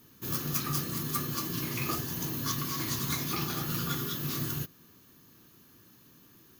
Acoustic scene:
restroom